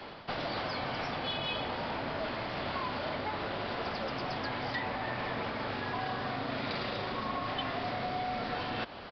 Em frente à Igreja do Rosarinho
Sábado à tarde. Igreja fechada, alto fluxo de pessoas, homem descendo a ladeira com carro de mão, crianças brincando ao lado da igreja e um samba rolando embaixo da ladeira.
Gravado por Álex Antônio
Equipamento: gravador Zoom
Data: 28/março/2015
Hora: 16h45
Saturday afternoon. Church closed, high flow of people, man down the slope with wheelbarrow, children playing next to the church and a samba playing down the slope.
Recorded by Alex Antonio
Equipment: Zoom recorder
Date: March/28 / 2015
Time: 4:45 p.m.
samba, Rosarinho, kids, moto